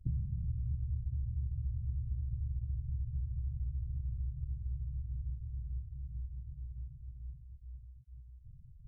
DISTANT EXPLOSION 02
The simulated sound of a faraway explosion. Example 2 of 2
boom, distant, explosion, thunder